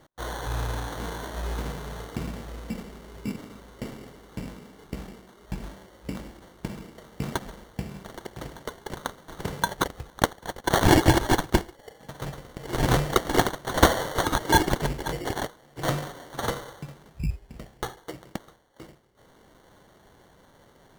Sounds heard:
door open close, footsteps, keychain